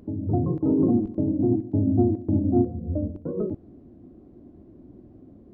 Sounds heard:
organ, keyboard (musical), musical instrument, music